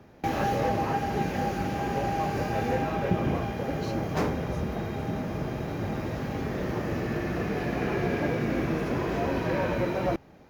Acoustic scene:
subway